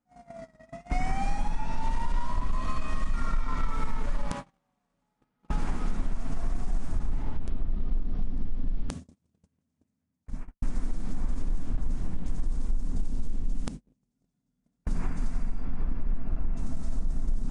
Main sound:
siren